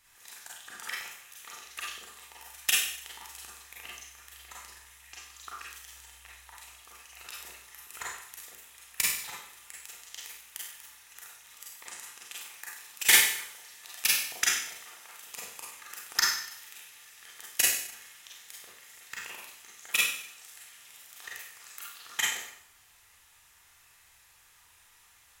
Cracking And Frying An Egg, Over Easy
A stereo recording of an egg being cracked and fried in a pan, about 1m 6s into the recording the pan is tilted and the egg flipped over. Rode NT4 > FEL battery pre-amp > Zoom H2 Line In
sizzle, egg, spit, pop, stereo